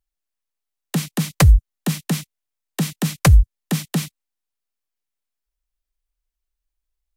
Snare Beat
It's a small beat sound made in FL Studio using: Snare and Kick